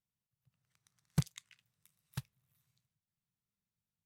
Knife hit
atmosphere, blood, horror, knife, murder, pain